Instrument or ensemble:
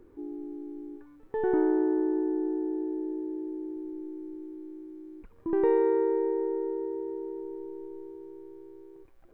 electric guitar